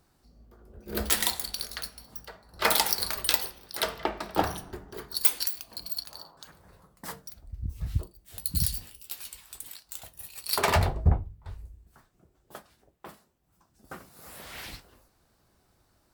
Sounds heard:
door open close, footsteps, keychain